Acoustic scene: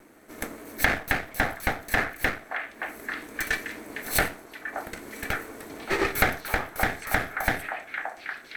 kitchen